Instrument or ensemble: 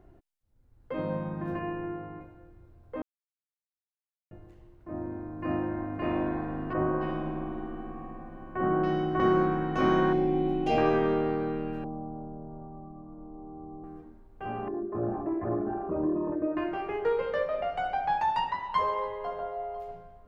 solo piano